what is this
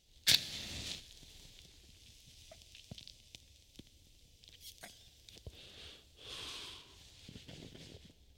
Lighting the cigarette in the forest